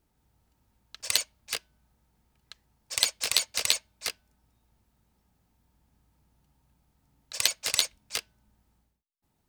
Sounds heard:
camera, mechanisms